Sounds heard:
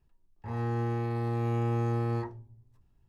bowed string instrument, musical instrument, music